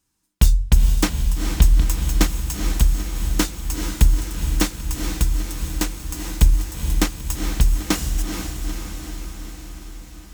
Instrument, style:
drum kit, rock